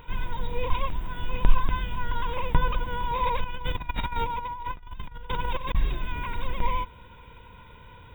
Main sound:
mosquito